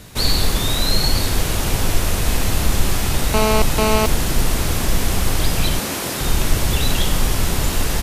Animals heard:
Eastern Wood pewee, Red-eyed Vireo